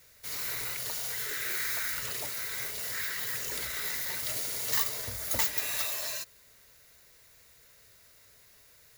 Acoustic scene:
kitchen